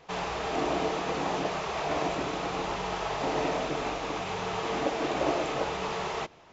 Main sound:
pump